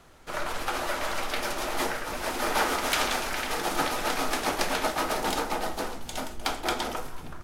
Serving popcorn in a bowl
food, popcorn, snack